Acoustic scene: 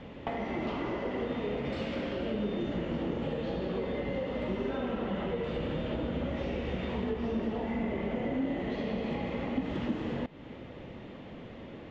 subway station